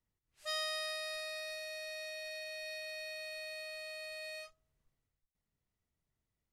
Guitar Pitch Pipe, E-flat4
Raw audio of a single note from a guitar pitch pipe. Some of the notes have been re-pitched in order to complete a full 2 octaves of samples.
An example of how you might credit is by putting this in the description/credits:
The sound was recorded using a "H1 Zoom V2 recorder" on 17th September 2016.